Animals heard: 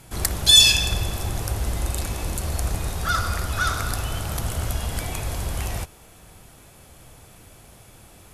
American Crow, Blue Jay